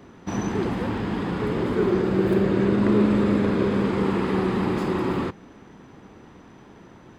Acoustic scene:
street